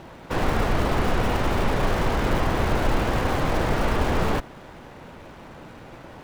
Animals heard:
Blue Jay